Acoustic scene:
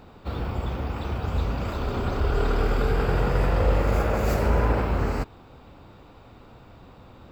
street